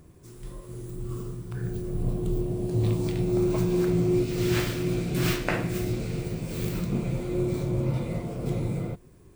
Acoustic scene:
elevator